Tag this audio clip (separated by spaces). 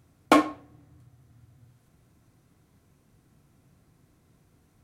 bongo drum kit